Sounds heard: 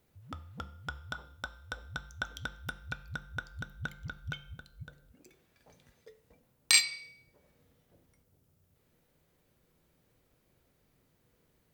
chink and clink, liquid, glass